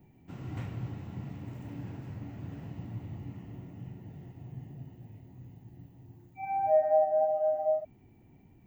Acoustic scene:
elevator